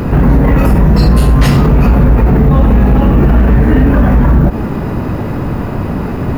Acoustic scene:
restaurant